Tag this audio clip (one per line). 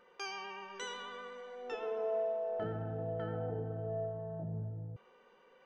electronica
loop
synth